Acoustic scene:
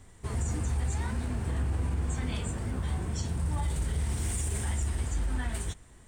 bus